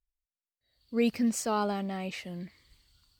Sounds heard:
speech, human voice